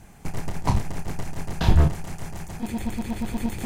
sax realtime edited with max/msp
loop, dark, edited, nausea, voice